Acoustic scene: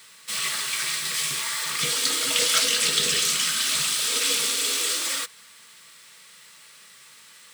restroom